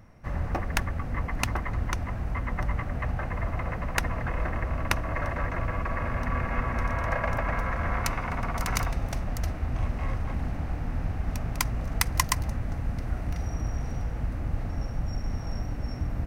Sound of a large, long, mooring rope fastened to a large cleat, holding a ferry boat at a dock on San Francisco Bay.
Recorded with a Sony MZ-RH1 Mini disc and unmodified Panasonic WM-61 electret condenser microphone capsules.